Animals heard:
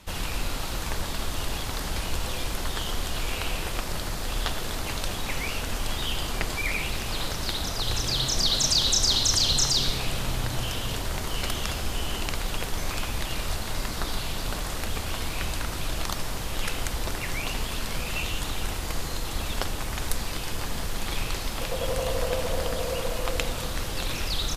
Ovenbird, Pileated Woodpecker, Scarlet Tanager